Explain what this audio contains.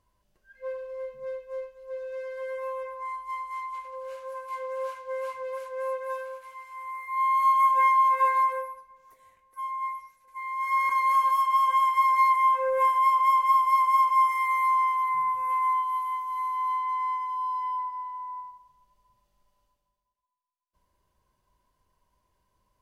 Flute Play C - 08
Recording of a Flute improvising with the note C
Acoustic, Instruments, Flute